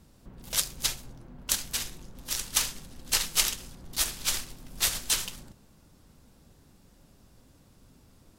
Steps on grass.
ground, foley, grass